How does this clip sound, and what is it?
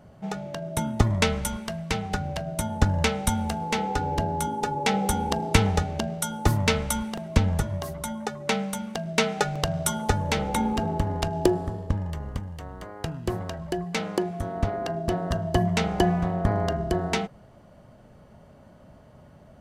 Vivace, con screamo - Electric Solo
This is a remake of Bartok's "County Fair". It was originally input as MIDI into Digital Performer. Many of the original notes are changed with patches and some editing. Bartok's original rendition was with a single piano. Honestly after redoing it I thought he would turn over in his grave screaming if he heard my version. So, I gave it the name "Vivace, con screamo". I also added a piano solo section in it from parts of the original. Enjoy!
bartok, con, county, fair, screamo, song, vivace